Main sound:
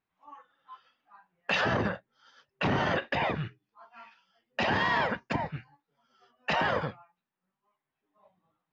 cough